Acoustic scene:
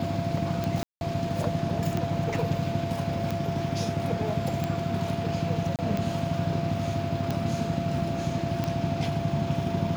street